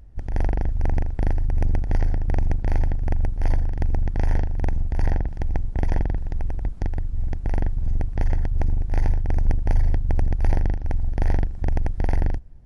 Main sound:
cat meow